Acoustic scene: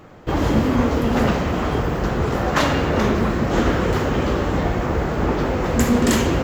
crowded indoor